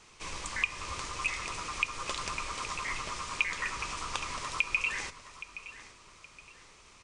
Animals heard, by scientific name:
Boana bischoffi, Rhinella icterica, Sphaenorhynchus surdus